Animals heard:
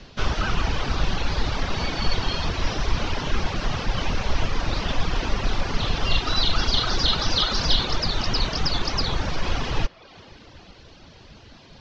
American Crow, Black-throated Green Warbler, Ovenbird, Red-eyed Vireo